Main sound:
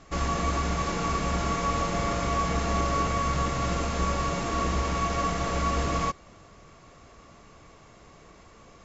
fan